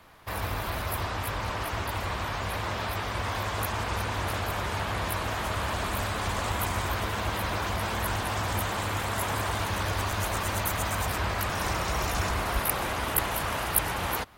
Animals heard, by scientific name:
Pholidoptera griseoaptera